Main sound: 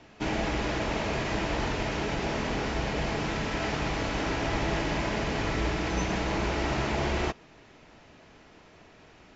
fan